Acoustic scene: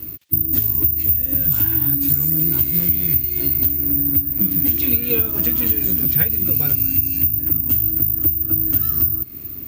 car